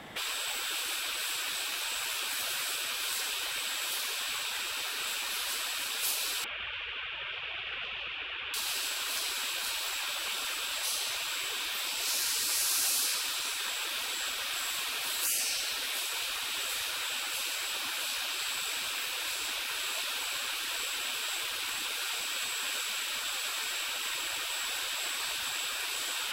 night ambience at home
soundscape, night, noise, field-recording